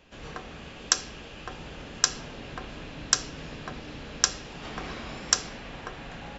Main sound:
valve